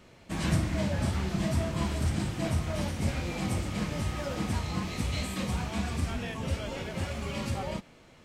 diversas atracciones feria
A number of child amusement rides at the nomadic fair during the main festivities of Sant Andreu district in Barcelona. Zoom H2.
amusement-park, crowd, fair, fun, machine, music, party, people, ride, sonsstandreu